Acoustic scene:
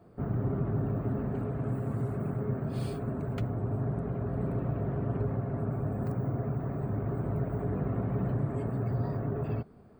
car